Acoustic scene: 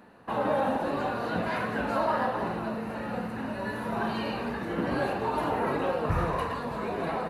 cafe